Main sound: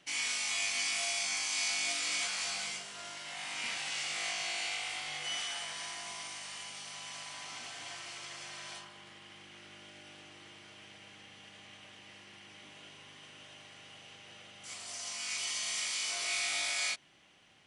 power saw